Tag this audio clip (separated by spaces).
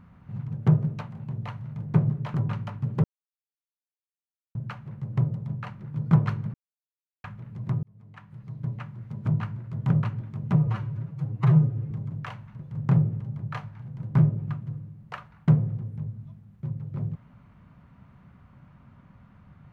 Japan traditional field-recording Taiko France atmosphere drummers drums ambience music-festival Japanese Paris street fete-de-la-musique soundscape